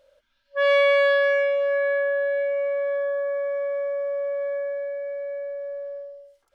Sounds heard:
wind instrument and woodwind instrument, musical instrument, music